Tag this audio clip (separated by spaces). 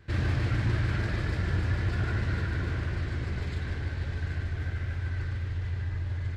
estao trem rudo